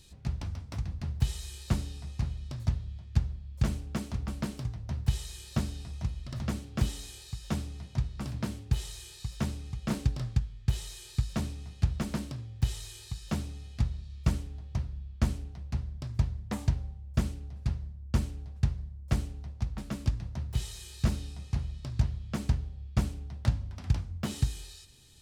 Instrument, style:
drum kit, jazz